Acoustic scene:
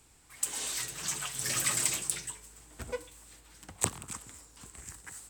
kitchen